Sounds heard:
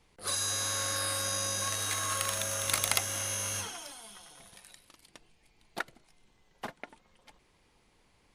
mechanisms